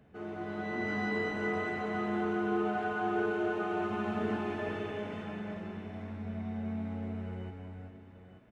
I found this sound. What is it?
A 14 second fragment of scary music. It could be used to do a soundtrack.